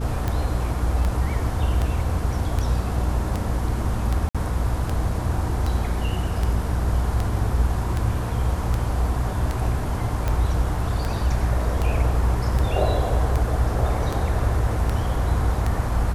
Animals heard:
Gray Catbird, unidentified bird